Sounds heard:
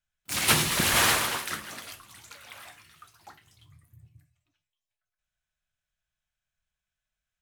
bathtub (filling or washing), splash and splatter, liquid, domestic sounds and home sounds